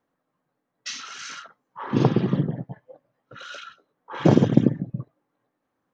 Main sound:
sigh